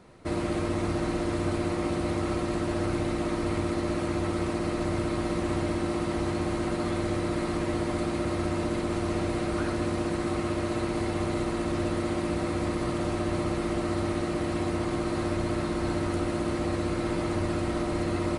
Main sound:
ship or boat